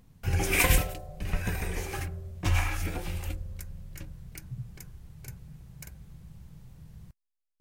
Fingers on Tire Spokes, stopping tire
Fingers touching spokes of a spinning tire until the tire stops spinning
bicycle, bike, fingers, spinning, spinning-tire, spokes, tire